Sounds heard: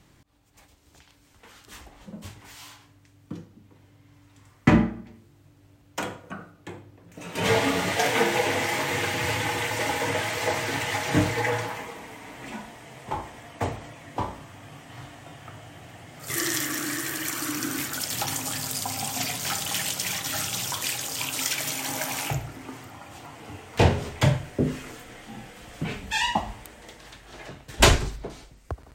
door open close, footsteps, running water, toilet flushing